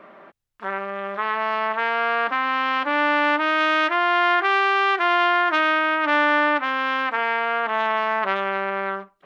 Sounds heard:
trumpet, brass instrument, musical instrument, music